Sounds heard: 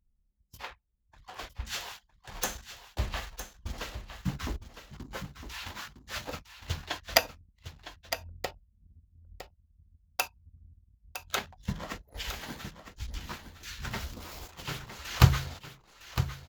footsteps, light switch